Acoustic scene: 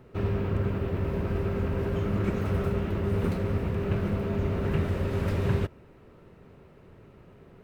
bus